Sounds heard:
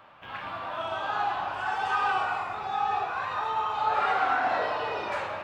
cheering, human voice, shout, human group actions